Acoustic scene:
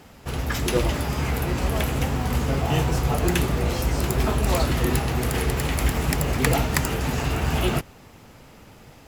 crowded indoor